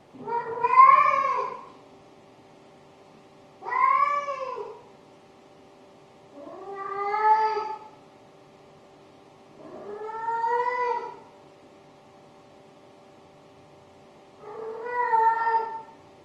My flatmate's cat in heat, first time in her life, obviously crazy in love and emotionally confused... She is running up and down the staircase from door to door, but with no luck.
disclaimer: no cat was hurt in the recording of this sound ;)
Recorded with Sony PCM D50 with built in mikes
cat, miau, scream, meow, whine, cry, heat